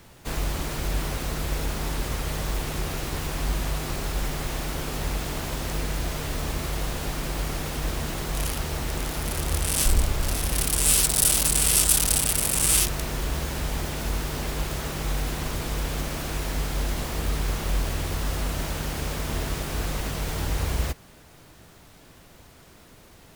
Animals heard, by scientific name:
Chorthippus acroleucus